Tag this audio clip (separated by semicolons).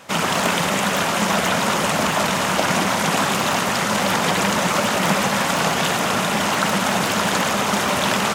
Ambience; Flow; Dam; Mortar; Creek; Nature; Water; Splash; River; Stream; Waterfall; Background